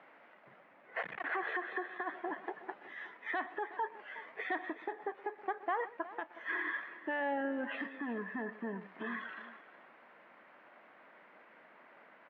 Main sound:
laughter